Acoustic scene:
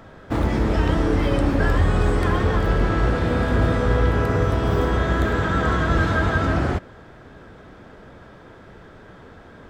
street